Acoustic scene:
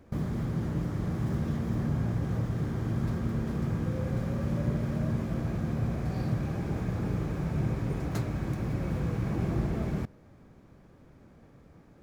subway